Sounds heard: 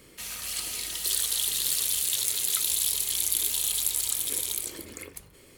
sink (filling or washing), hands, domestic sounds and home sounds